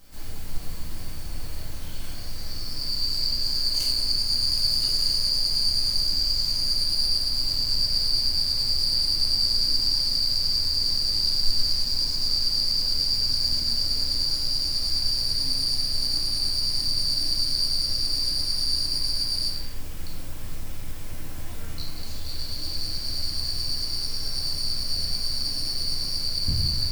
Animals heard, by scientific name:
Pteronemobius lineolatus